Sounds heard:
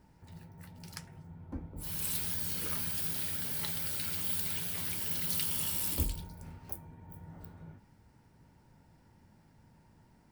running water